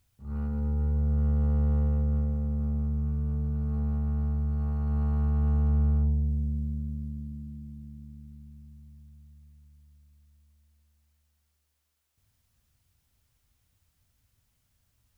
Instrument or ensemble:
contrabass